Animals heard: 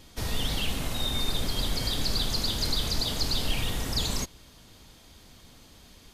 Black-and-white Warbler, Black-capped Chickadee, Ovenbird, Red-eyed Vireo